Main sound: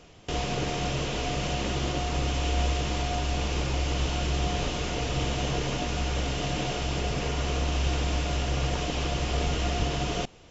fan